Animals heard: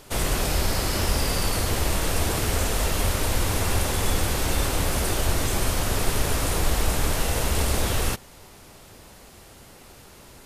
Orange-crowned Warbler, Red-breasted Nuthatch